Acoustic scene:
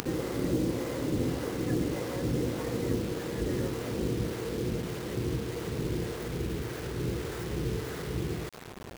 subway